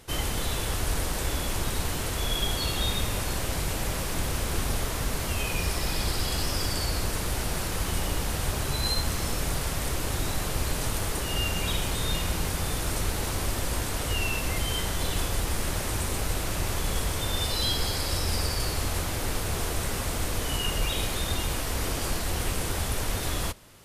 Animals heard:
Hermit Thrush, Orange-crowned Warbler